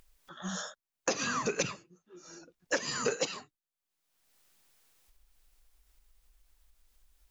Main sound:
cough